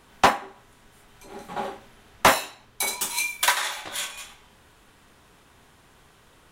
Various sounds from around my kitchen this one being dishes rattling
crash, dishes, kitchen